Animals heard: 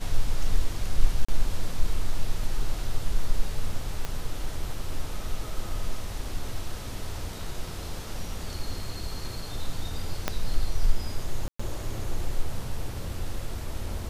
Winter Wren